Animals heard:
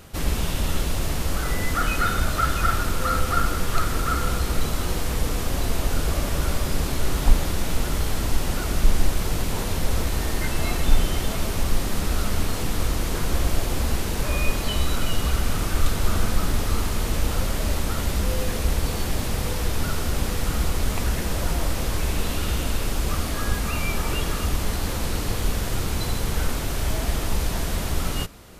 American Crow, Hermit Thrush, Red-winged Blackbird